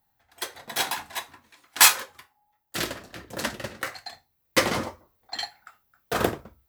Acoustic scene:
kitchen